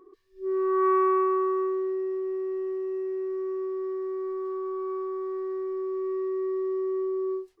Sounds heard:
wind instrument and woodwind instrument, musical instrument, music